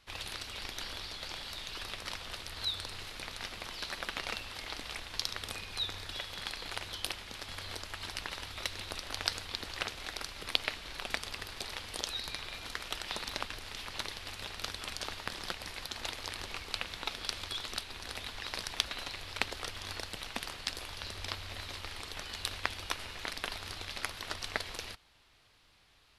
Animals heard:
Hawaii Amakihi, Iiwi